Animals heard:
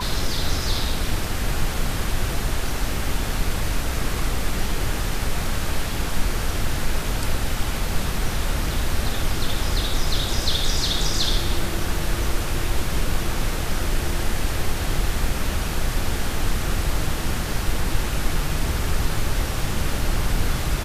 Ovenbird